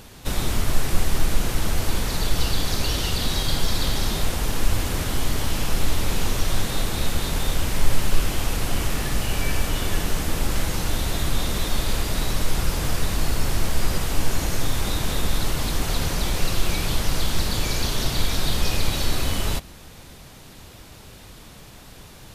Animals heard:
Black-capped Chickadee, Hermit Thrush, Ovenbird, Scarlet Tanager, Winter Wren